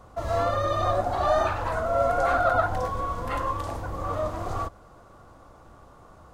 KE4966QX
farm, chicken